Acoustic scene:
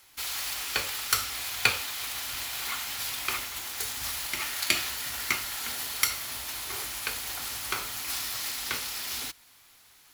kitchen